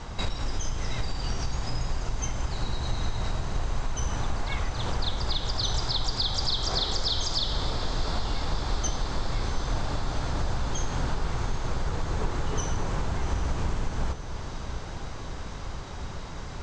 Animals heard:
Ovenbird, Red-breasted Nuthatch, Rose-breasted Grosbeak, Winter Wren